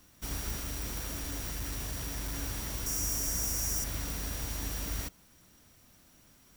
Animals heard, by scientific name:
Poecilimon superbus